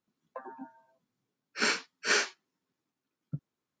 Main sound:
sniff